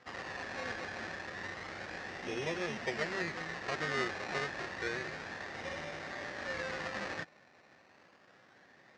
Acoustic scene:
car